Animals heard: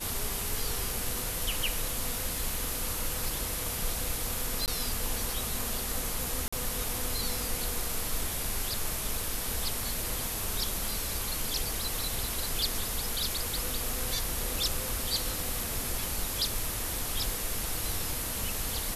Hawaii Amakihi, House Finch